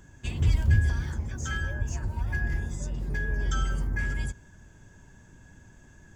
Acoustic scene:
car